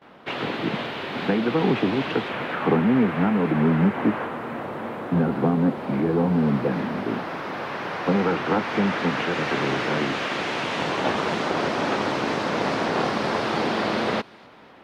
Radio noise and static
I've scanned the radio frequencies with an old radio and recorded with my Tascam DR-05 via the headphone jack. You can hear some weird looping patterns and sound fragments from random radio stations.
buzz, random